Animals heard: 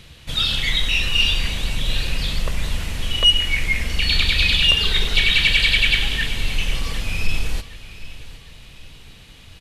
Apapane, Iiwi